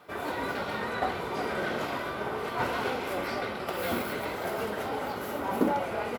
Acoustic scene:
crowded indoor